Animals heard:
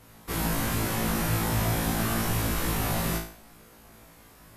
White-crowned Sparrow